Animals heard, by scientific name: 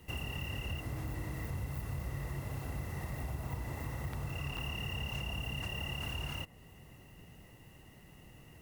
Oecanthus californicus